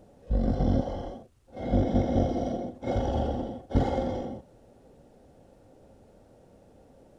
A dying dragon or monster
dragon, or, dying, creature, monster